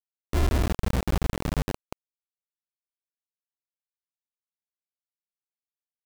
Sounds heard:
explosion